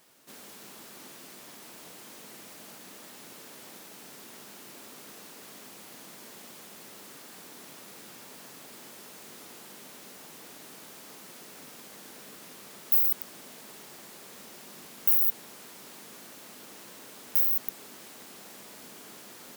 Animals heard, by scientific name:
Isophya modestior